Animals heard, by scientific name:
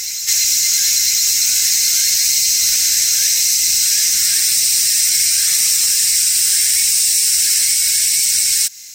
Tanna japonensis